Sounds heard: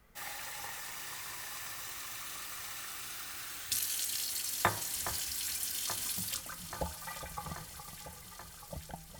fill (with liquid), sink (filling or washing), liquid, domestic sounds and home sounds